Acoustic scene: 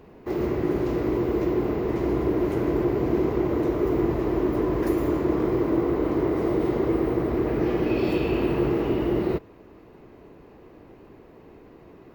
subway station